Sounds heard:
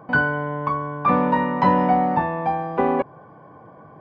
piano, keyboard (musical), musical instrument, music